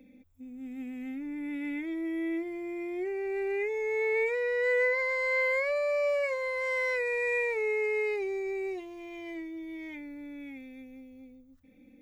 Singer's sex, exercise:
male, scales